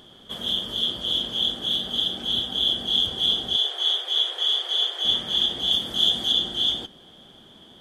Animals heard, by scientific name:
Velarifictorus micado